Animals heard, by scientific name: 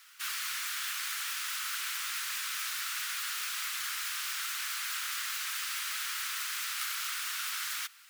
Chorthippus acroleucus